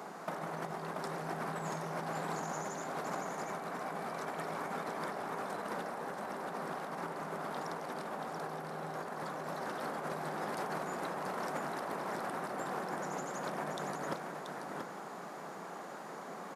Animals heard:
Black-capped Chickadee, Tufted Titmouse